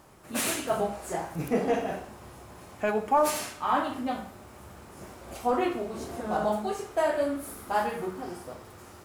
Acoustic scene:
crowded indoor